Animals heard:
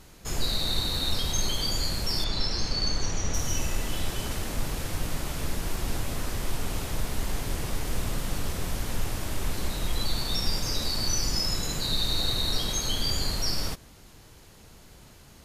Hermit Thrush, Winter Wren